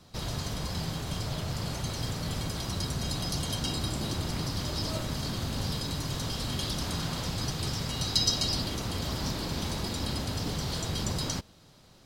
1. Wind Vane Ambience
I'm using the app Randonautica to generate random points on the map and recording them. This recording is perfectly looped :)
Recorded with Olympus LS-100
street, ambience